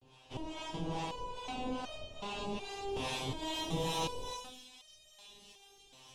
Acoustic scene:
street